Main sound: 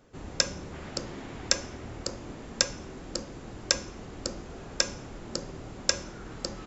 valve